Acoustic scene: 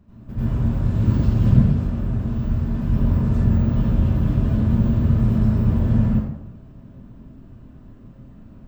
bus